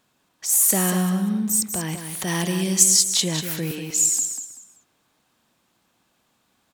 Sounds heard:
female speech and woman speaking, speech, human voice